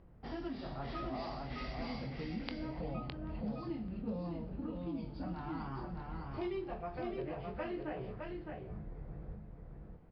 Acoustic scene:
elevator